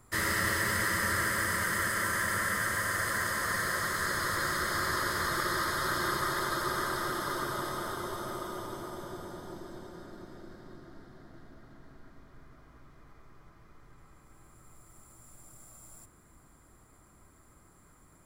Drone sounds that are Intense and scary. This screechy Sound is Terrifying!.